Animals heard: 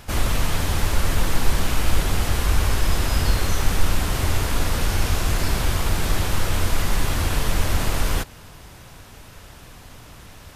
Black-throated Green Warbler, Northern Parula